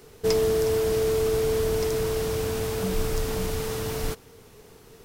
Test sound for "Audio Signal Processing for Music Applications" class.
Guitar: Guild AD-3
Recording device: Galaxy Nexus 2 (I9250) internal microphone.
Recording date: November 23, 2014